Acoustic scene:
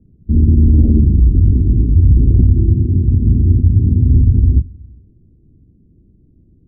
car